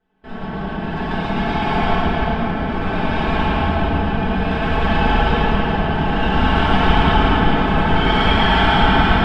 Old Diesel Train Departure
BR Class 37 departing Preston train station
Class-37, Departure, Locomotive